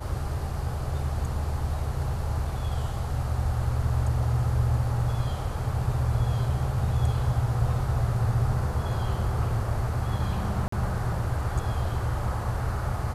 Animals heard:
Blue Jay